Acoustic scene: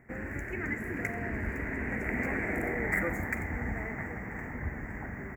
street